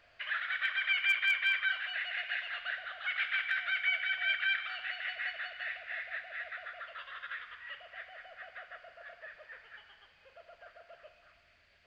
Fryers Forest Kookaburra's
Here are my neighbours the Kookaburras. Every night just as the sun has gone down these guys settle in for the night. You can also here some children calling in far distance.
atmos, australia, australian, bird, birds, field-recording, kookaburra, nature